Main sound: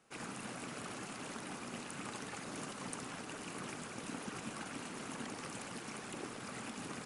stream or river